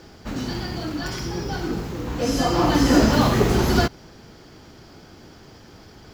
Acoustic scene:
restaurant